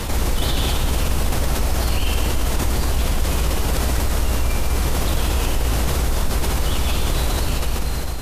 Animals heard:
Hermit Thrush, Red-eyed Vireo, Winter Wren